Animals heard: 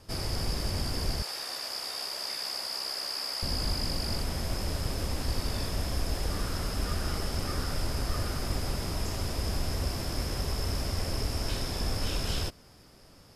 American Crow, Blue Jay